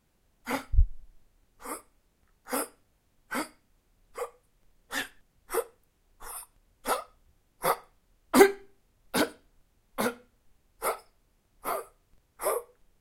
Forced human exhales. They were intended to be used in a game when human characters are hit by bullets in the chest forcing air out of the lungs by sheer force or by muscle contractions.
breath, exhale, forced, Human